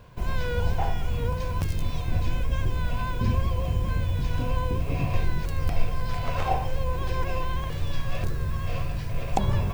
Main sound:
mosquito